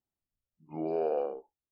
Zombie Walking 2
Sound of a walking zombie
Walk, Idle